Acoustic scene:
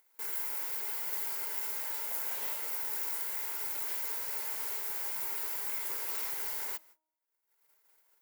restroom